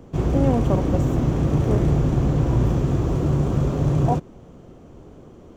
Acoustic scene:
subway